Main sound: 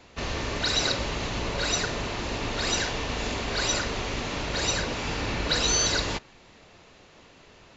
slide rail